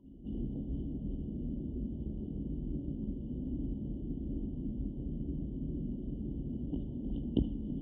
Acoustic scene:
elevator